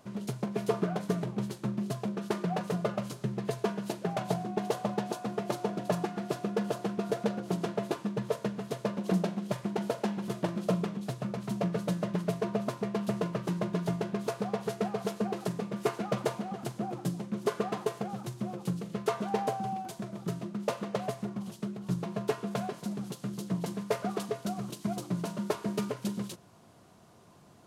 Africa Pavillion Drum Jam
Recording of a rather hot impromptu African drum jam made at the Africa Pavillion, World Expo, Shanghai China.
Sony PCM-D50